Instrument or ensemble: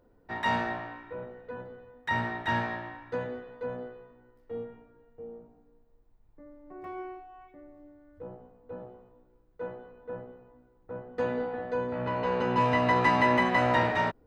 solo piano